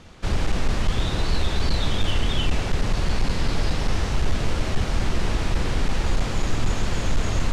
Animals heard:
Black-and-white Warbler, Black-throated Blue Warbler, Veery